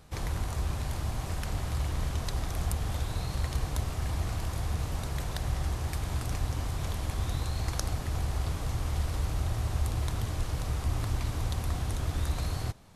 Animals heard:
Eastern Wood-Pewee